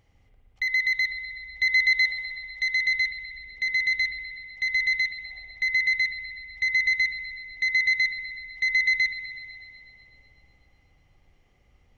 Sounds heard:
alarm